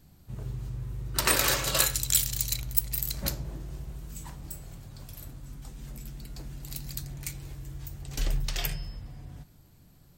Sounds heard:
door open close, footsteps, keychain